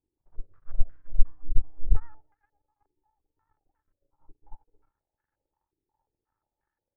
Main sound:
mosquito